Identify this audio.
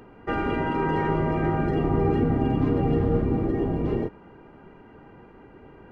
Wind magical Aeolus soaring
A magical storybook wind as the hero flys through the air and soars amidst the clouds.
Granulated wind instruments in Max/msp and Logic 7 Pro